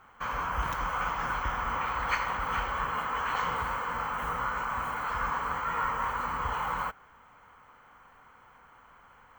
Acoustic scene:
park